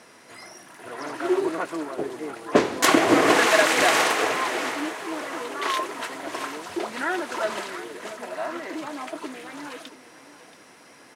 people coming out from sauna, jumping into water outside and talking in spanish and italian. Shure WL183 into Fel preamp, Olympus LS10 recorder. Trollvagen, Vardo, Aland Island